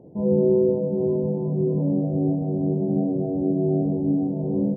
a pitched down recording of distant fire-trucks, that actually sounds like a minimalistic composition. other then pitching (without time correction) there were no additional effects used or any editing/layering done. I really like the occasional birds that the microphones captured, and how they sound pitched-down together with the sirens.
KM201-> ULN-2-> DSP.